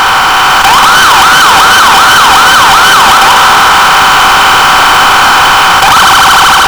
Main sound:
siren